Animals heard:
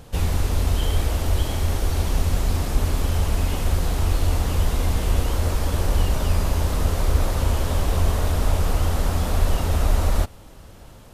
Purple Finch, Red-eyed Vireo